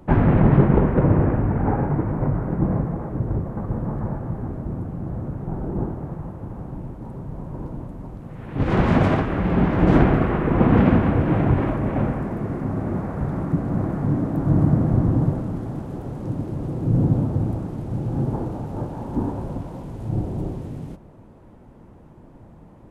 20160713 thunder storm
Wait for it, at 17 seconds there's a doozy of a clap. Stay for the rain.